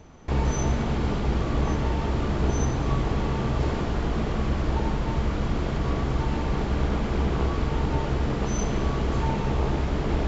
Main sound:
fan